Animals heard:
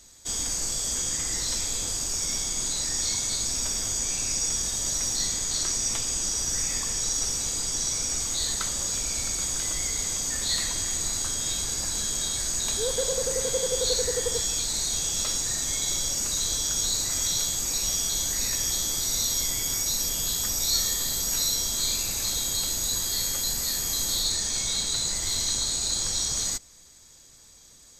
Amazonian Motmot, Black-billed Thrush, Hauxwell's Thrush